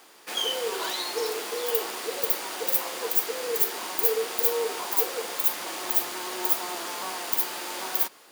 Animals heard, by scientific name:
Antaxius spinibrachius